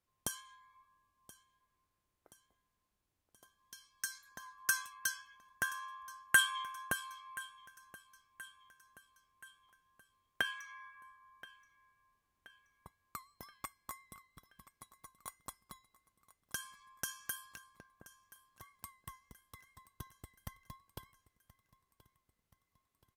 Stainless Steel Bottle with Water Percussion Improv
I'm percussively hitting and swinging my "klean kanteen" stainless steel waterbottle, filled with a little bit of water.
"27 oz 800ml 18/8 stainless"
Wikipedia on 18/8 stainless:
"SAE 304 stainless steel, also known as A2 stainless steel (not the same as A2 tool steel) or 18/8 stainless steel, European norm 1.4301, is the most common stainless steel. The steel contains both chromium (usually 18%) and nickel (usually 8%) metals as the main non-iron constituents.[1] It is an austenite steel. It is not very electrically or thermally conductive and is non-magnetic. It has a higher corrosion resistance than regular steel and is widely used because of the ease in which it is formed into various shapes. It contains 17.5–20% chromium, 8–11% nickel, and less than 0.08% carbon, 2% manganese, 1% silicon, 0.045% phosphorus, and 0.03% sulfur.[2]"